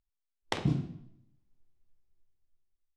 Switching Off PA
Medium theatre in Prague. Switching Off the P.A. system. Recorded with two mics.
off, switching, system